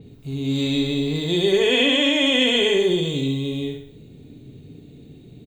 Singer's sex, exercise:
male, scales